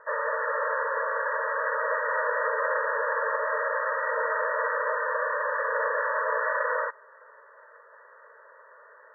Short, three-field example of stochastic generation of clouds of sound using only sinusoids. Done with blue (of Steven Yi) as an environment for Csound, and pmask (a replacement for cmask done in Python) from inside blue.
pmask, blue, csound, sinusoid, granular, stochastic